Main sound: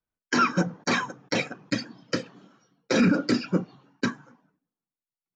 cough